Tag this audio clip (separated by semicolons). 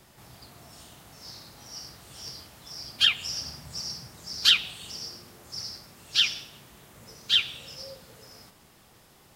daytime; nature-ambience; Europe